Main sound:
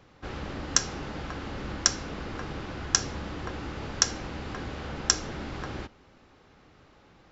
valve